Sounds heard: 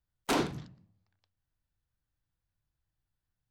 gunshot and gunfire, explosion